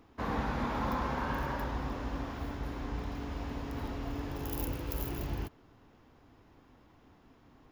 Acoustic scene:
elevator